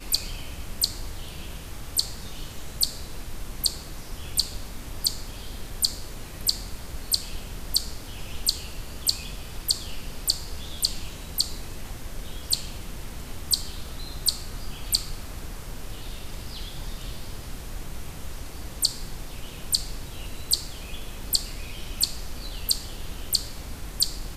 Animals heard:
Black-throated Green Warbler, Red Squirrel, Red-eyed Vireo